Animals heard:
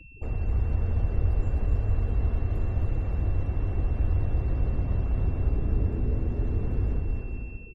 Eastern Wood-Pewee